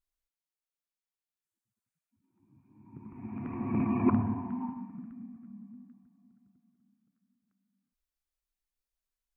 Low pitched and reversed
threatening wood sounds with a lot of reverb added.